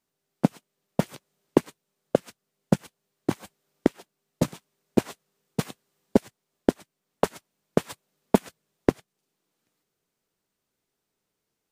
Foosteps sounds, recorded from iphone 5 and edited in Audacity.